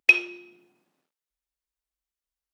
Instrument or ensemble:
balafon